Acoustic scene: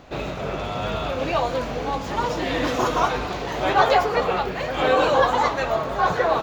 crowded indoor